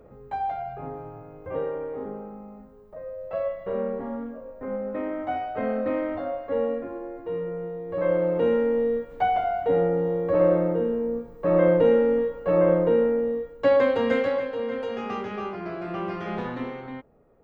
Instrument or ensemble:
solo piano